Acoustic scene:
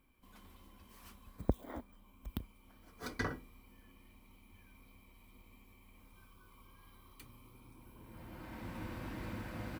kitchen